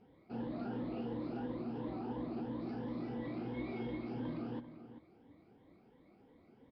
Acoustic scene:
cafe